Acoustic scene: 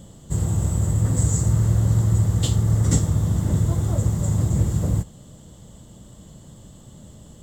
bus